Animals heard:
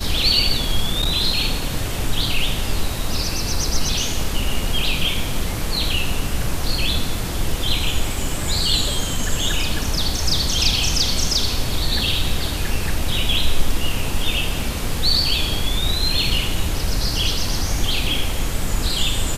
Black-and-white Warbler, Black-throated Blue Warbler, Eastern Wood pewee, Ovenbird, Red-eyed Vireo